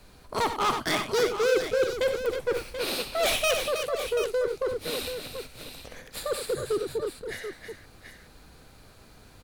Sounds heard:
laughter, human voice